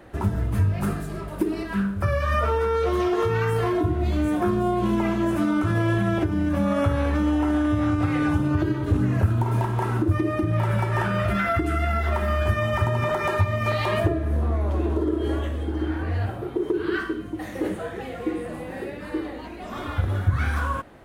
In a bar in Trinidad, Cuba
In a bar in Trinidad in the south of Cuba. A band playing, people talking. Recorded with an Olympus LS-14.